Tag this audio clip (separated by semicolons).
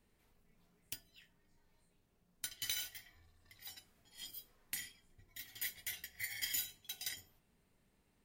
Dish; Crashing